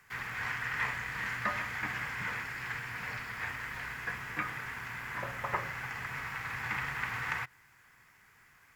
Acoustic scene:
kitchen